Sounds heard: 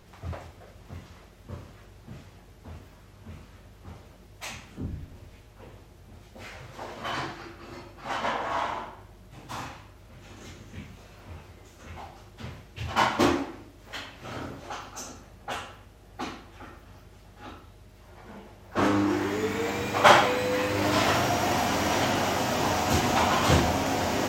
footsteps, vacuum cleaner